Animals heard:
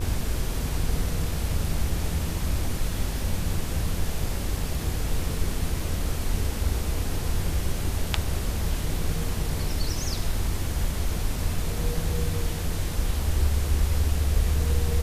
Magnolia Warbler